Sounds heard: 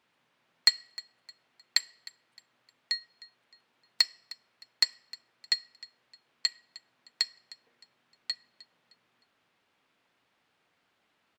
chink and clink, glass